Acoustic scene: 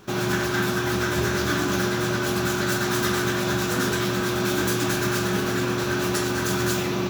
restroom